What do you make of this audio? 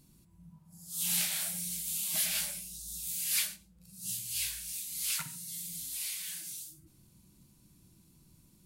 Another version of my soft cloth cleaning recording. Gear: Zoom H4n